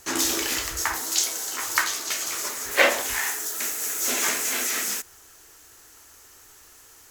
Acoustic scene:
restroom